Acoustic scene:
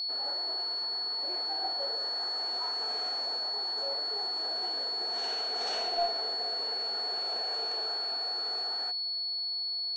residential area